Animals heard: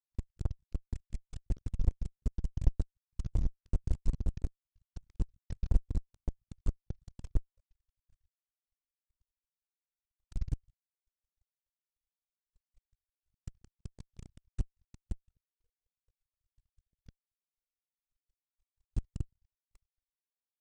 Hawaiian Petrel